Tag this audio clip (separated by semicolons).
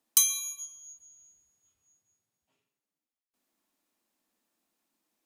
field-recording; chime; spanner